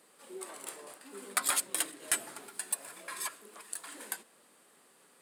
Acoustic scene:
kitchen